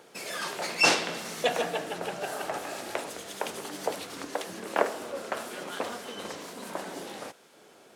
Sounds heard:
walk and footsteps, laughter, human voice